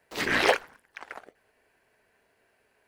Sludge Footstep 2
Squelch, Sludge, Footstep